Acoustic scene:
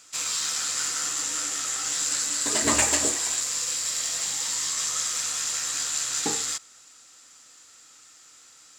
restroom